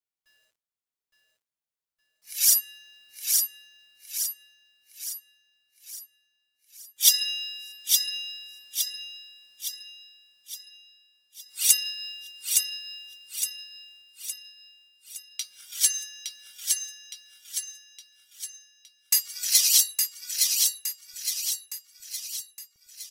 Mono recording of a student drawing a small knife or dagger. The classic shwing! SFX.
Recorded and performed by students of the Animation and Video Games career from the National School of Arts of Uruguay, generation 2021, during the Sound Design Workshop.
Oktava MK-12 with HC and LC Capsules
Zoom H4n
blade, sheath, knife, metal, shing, sword, draw, scrape, shwing, unsheath, medieval, dagger, ring, scabbard